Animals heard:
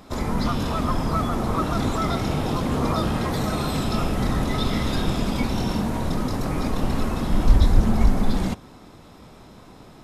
Canada Goose, Common Grackle, Red-winged Blackbird